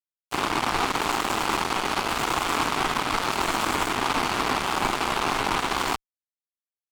Rivers and crickets in Chinese town (Songpan)